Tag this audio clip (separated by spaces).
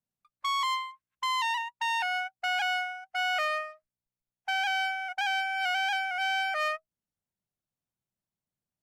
dry noodling physical-modelling-synthesis saxophone-emulation SoprSax windcontroller Yamaha-VL70-m